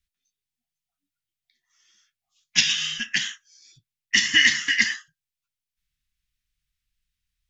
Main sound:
cough